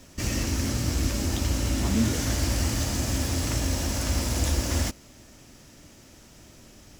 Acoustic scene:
crowded indoor